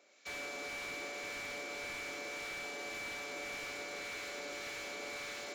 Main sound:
pump